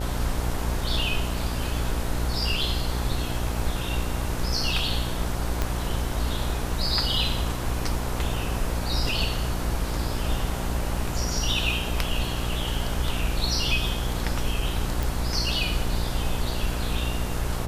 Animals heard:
Red-eyed Vireo, Scarlet Tanager